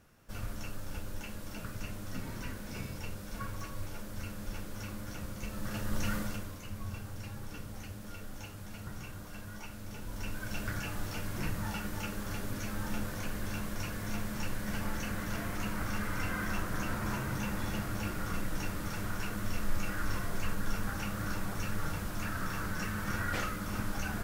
indoors ambient room tone clock ticking distant TV
distant, tv, indoors, tone, ticking, clock, ambient, room